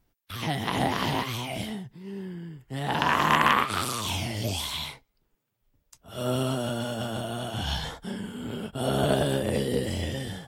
Single groaning zombie. Syncs at 08.24.14.